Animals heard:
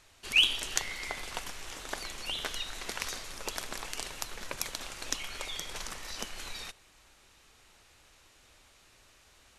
Iiwi